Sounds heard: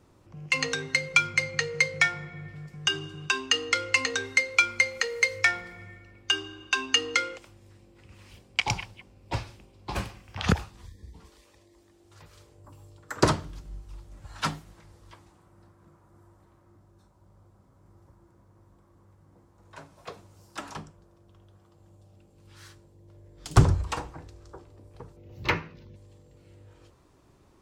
door open close, footsteps, phone ringing